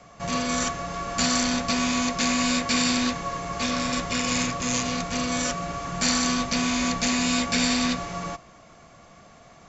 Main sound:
slide rail